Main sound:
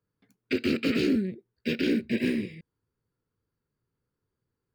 throat clearing